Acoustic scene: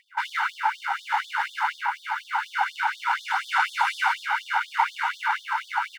street